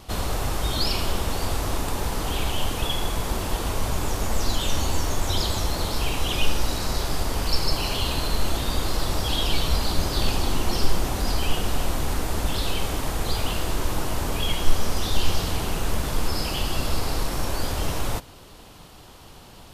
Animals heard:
Black-and-white Warbler, Chestnut-sided Warbler, Ovenbird, Red-eyed Vireo